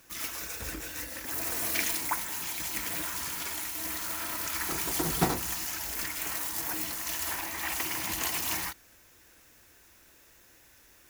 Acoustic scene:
kitchen